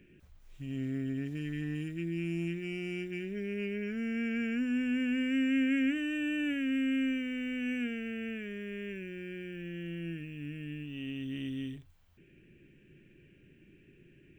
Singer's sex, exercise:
male, scales